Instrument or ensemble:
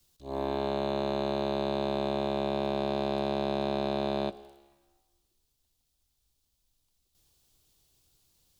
accordion